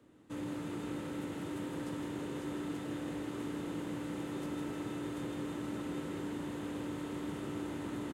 Airplane cabin ambience / atmosphere Airbus A330-300